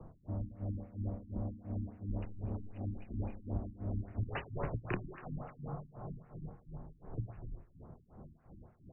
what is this
KitchenEquipment WorkingOven Stereo 16bit
messing with the oven
16, bit